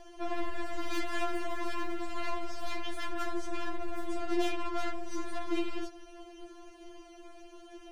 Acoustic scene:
bus